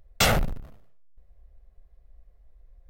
Retro, Pirate Cannon Shot
If you enjoyed the sound, please STAR, COMMENT, SPREAD THE WORD!🗣 It really helps!